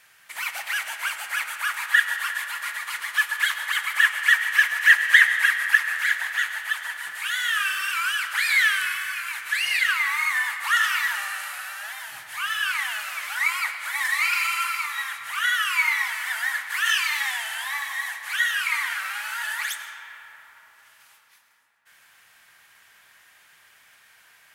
Recording of a polishing, using a micro-fiber cloth, procedure, which was performed on an electric guitar.
The recording took place inside a typical room in Thessaloniki, Greece.
Recording Technique : M/S, placed 20cm away from the guitar fretboard, with 0 degrees angle, with respect the vertical orientation.